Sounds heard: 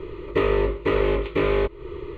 coffee machine